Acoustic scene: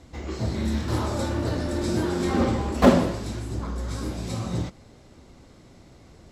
cafe